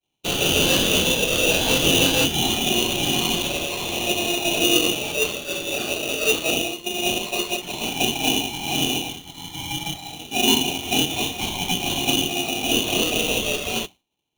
jet fighter
alien jetThese Sounds were made by chaining a large number of plugins into a feedback loop between Brams laptop and mine. The sounds you hear
are produced entirely by the plugins inside the loop with no original sound sources involved.
alien, electronic, experimental, generative, jet, processed, sci-fi, sound-effect